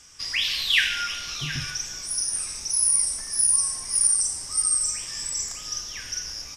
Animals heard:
Dusky-throated Antshrike, Screaming Piha